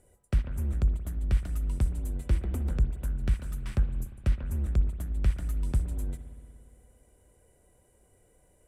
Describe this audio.
Deep EDM Loop by DSQT 122 bpm
I did this on a Sunday morning. It has a Sunday sound to it. It also has a Sunday-ish tempo of just 122 bpm. Some sort of bass filled EDM music loop which I hope you'll enjoy!